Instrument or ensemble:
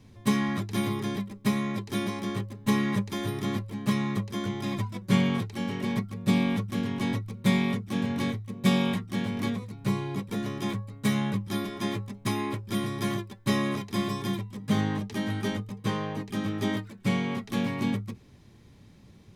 acoustic guitar